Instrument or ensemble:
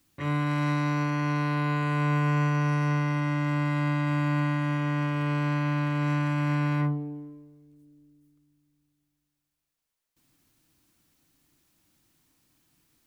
cello